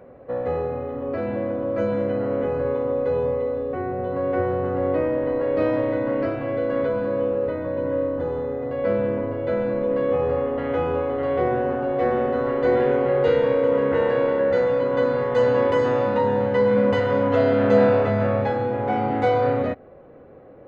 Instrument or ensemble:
solo piano